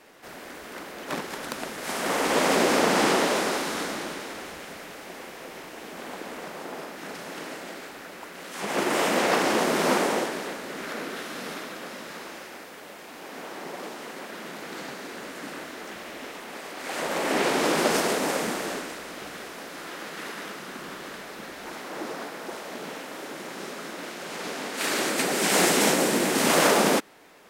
Waves at Shetland Islands 2
I was on the Shetlands Islands for a week. There I recorded the sound of waves in some beaches. Everything comes from the west side of Mainland. Here are a sandy beach.The sound of the waves is a litle louder and contaiens more sounds from the lower frequencies.Here I uses two widecaredioid micrphones and eleminaing the lowest frequenes by a equliser and the microphoneplacement is nearer the waves than a and b that givs a wider stereoimage.
Recorder F4 Zoom
Microphones 2 CM3 Line Audio
Rycote Stereo Baby Ball´s as windshield
Software Audacity Wavelab